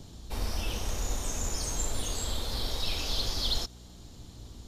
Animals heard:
Blackburnian Warbler, Northern Parula, Ovenbird, Red-eyed Vireo